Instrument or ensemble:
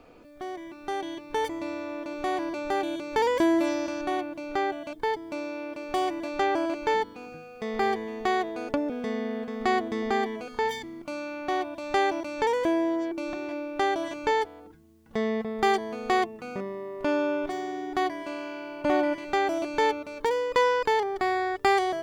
acoustic guitar